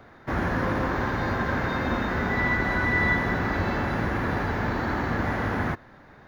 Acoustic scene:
subway station